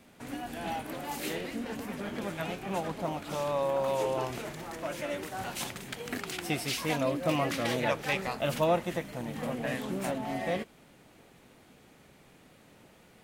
a noisy tourist crowd talks near Palacio de Carlos 5th, Alhambra de Granada, S Spain. Soundman OKM mics, FEL preamp and Edirol R09 recorder
ambiance, field-recording, granada, south-spain, spanish, tourists, voices